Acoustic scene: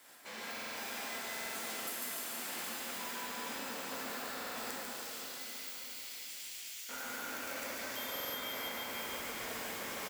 subway station